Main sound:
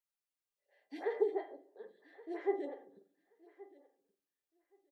laughter